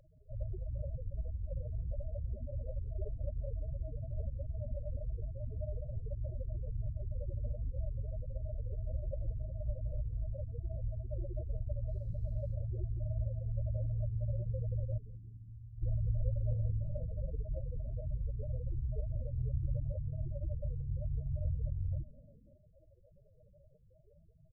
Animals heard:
American Crow, Northern Cardinal